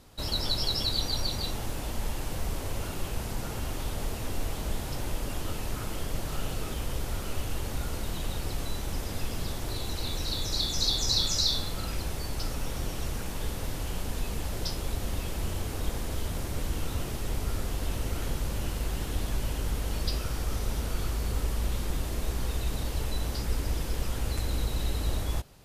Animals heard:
American Crow, American Robin, Black-throated Green Warbler, Ovenbird, Red-eyed Vireo, Winter Wren, Yellow-rumped Warbler